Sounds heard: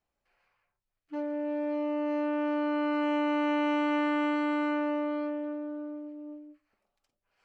wind instrument and woodwind instrument, musical instrument, music